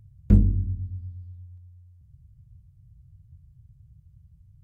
Nagra ARES BB+ & 2 Schoeps CMC 5U 2011.
bass drum hit on the hand
bass, hand, drum